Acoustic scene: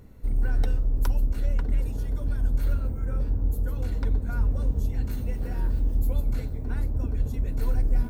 car